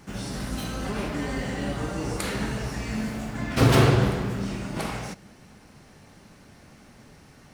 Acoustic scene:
cafe